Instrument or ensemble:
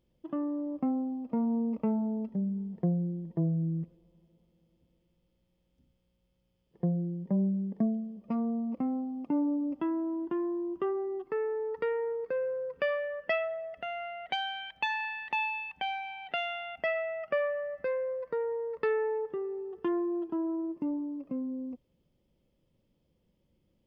electric guitar